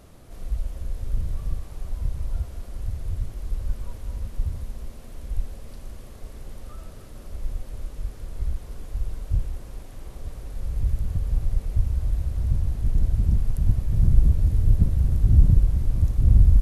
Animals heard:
Canada Goose